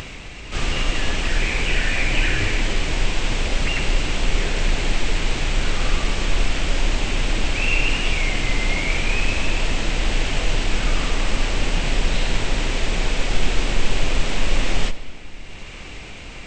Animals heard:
Eastern Wood pewee, Hairy Woodpecker, Mourning Warbler